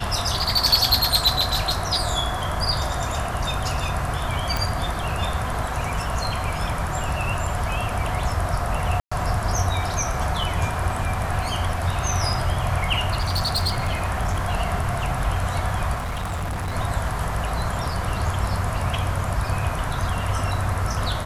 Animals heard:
Gray Catbird, Red-winged Blackbird